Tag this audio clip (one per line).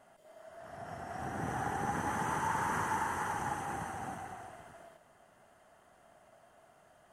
Wind
blowing
cyclone
scary
thriller